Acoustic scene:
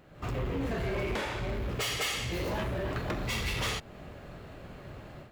restaurant